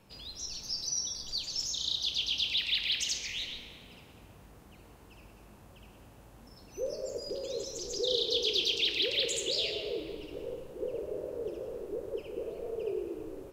The typical sound of spring, or so I think. A chaffinch in town. Recorded in the middle of march, early in the morning, with the AT 835 ST microphone into the Shure FP-24 preamp and all that into a R-09HR recorder.
birdsond, spring, chaffinch, springtime, field-recording